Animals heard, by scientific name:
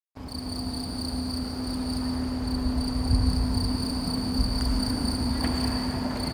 Gryllus campestris